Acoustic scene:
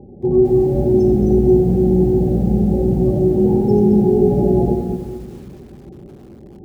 cafe